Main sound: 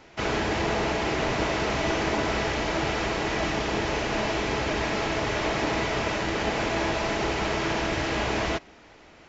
fan